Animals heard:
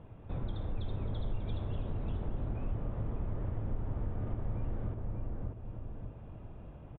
American Robin, Ovenbird, Purple Finch